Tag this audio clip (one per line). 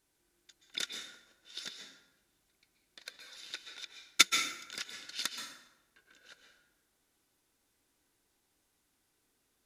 eject
insert
floppydrive